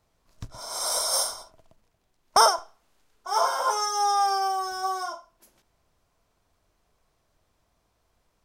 rubber chicken11
A toy rubber chicken
screaming, scream, toy, honking